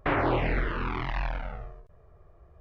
BASS SYNTH PHASE STAB IN E 01
A bass synthesizer stab with phasing/chorus. Quite an aggressive sound, might work for a bassline or something.
bass, key-of-e, oscillator, phasing, stab, sync, synth